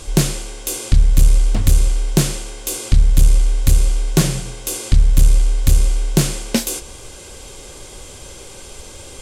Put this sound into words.
Stone Beat (120)
A common 120 bpm beat with a slow stoner feeling, but also a downtempo trip-hope texture.
svayam
hydrogen, rhythm